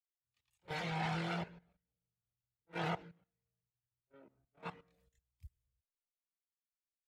moving a chair out
Taking out a chair aggressively
chair, move, OWI, screeching, sit, sitting